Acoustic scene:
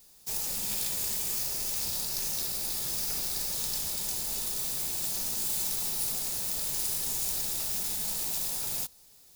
restaurant